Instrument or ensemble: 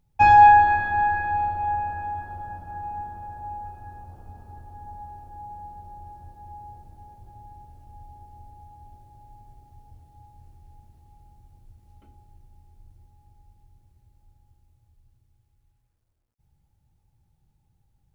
grand piano